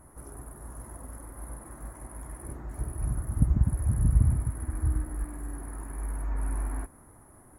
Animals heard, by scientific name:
Tettigonia viridissima